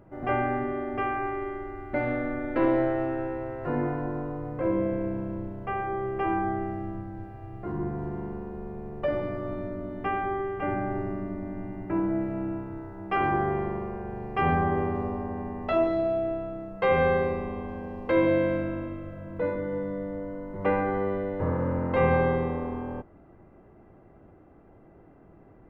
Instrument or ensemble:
solo piano